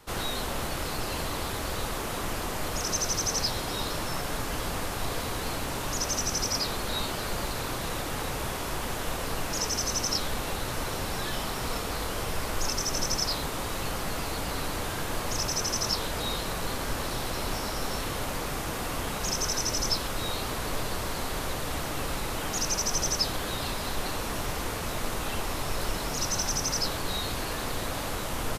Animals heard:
Mountain Chickadee